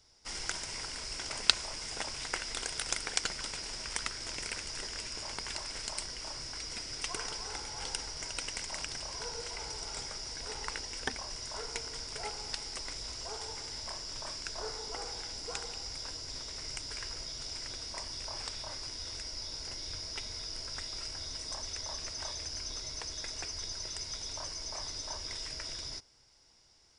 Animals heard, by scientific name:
Boana lundii, Dendropsophus cruzi